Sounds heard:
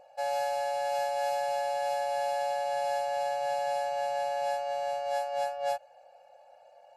harmonica, musical instrument, music